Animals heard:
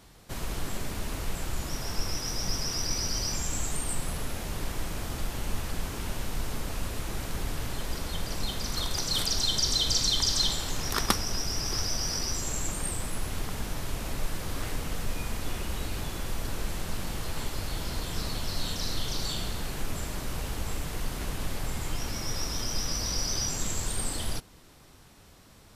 Blackburnian Warbler, Hermit Thrush, Ovenbird